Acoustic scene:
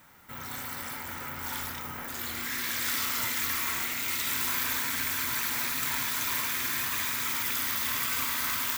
restroom